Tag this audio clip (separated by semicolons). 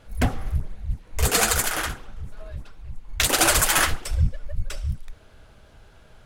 fence; keys; laser; percussion; shoot